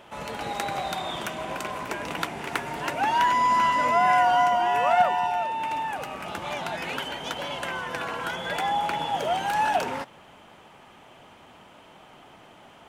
Cheering in a baseball setting
clapping, cheering, crowd, baseball, sports, applause, ballpark